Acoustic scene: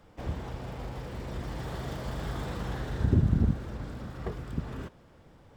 street